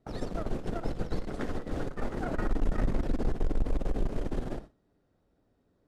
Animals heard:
Hawaii Amakihi